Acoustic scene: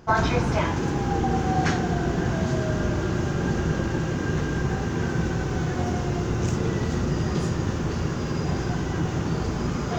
subway